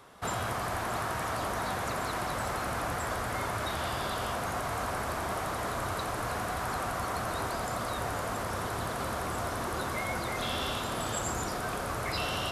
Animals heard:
Black-capped Chickadee, Red-winged Blackbird, unidentified bird